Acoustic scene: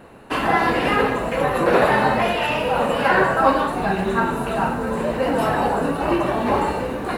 cafe